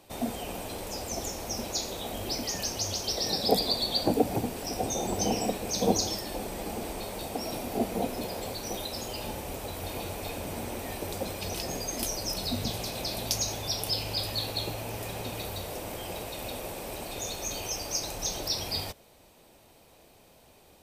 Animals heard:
African Emerald Cuckoo, Brown Woodland-Warbler, Waller's Starling